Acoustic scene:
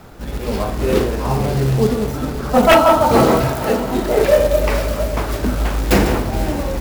restaurant